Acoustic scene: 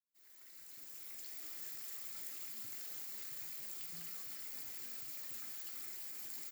restroom